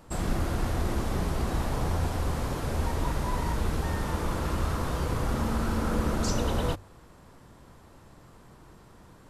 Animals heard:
Hoffmann's Woodpecker